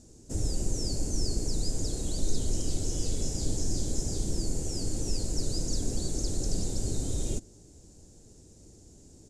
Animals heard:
Louisiana Waterthrush, Ovenbird, Veery